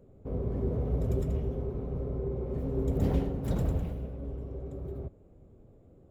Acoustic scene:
bus